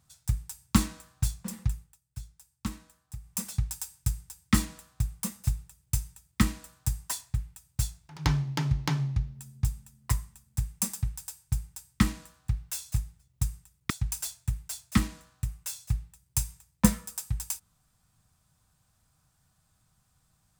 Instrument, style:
drum kit, reggae